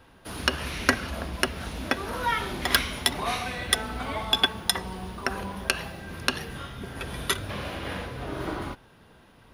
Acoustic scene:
restaurant